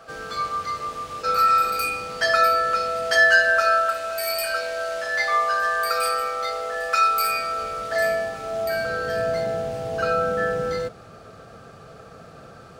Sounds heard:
wind chime, chime, bell